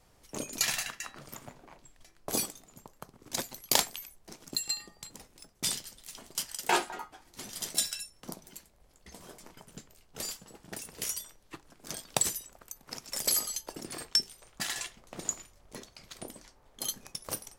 recording of someone walking over the floor of a shed covered with thousands old car parts, nuts, bolts etc.
recorded at kyrkö mosse car graveyard, in the forest near ryd, sweden
metal, car, step, field-recording, parts, walk, metallic